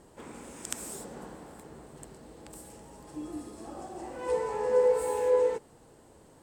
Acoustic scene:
subway station